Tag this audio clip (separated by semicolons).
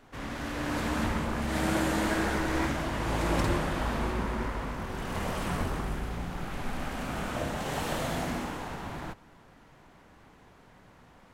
road; traffic; street; cars